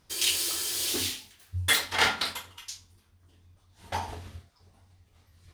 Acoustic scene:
restroom